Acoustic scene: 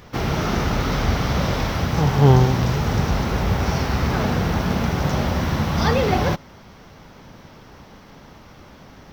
residential area